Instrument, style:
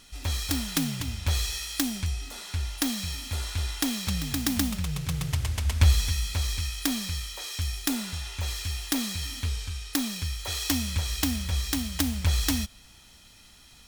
drum kit, rock